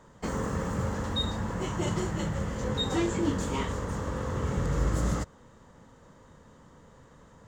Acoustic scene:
bus